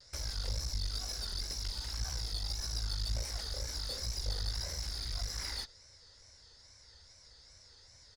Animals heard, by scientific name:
Boana albopunctata, Boana lundii, Physalaemus cuvieri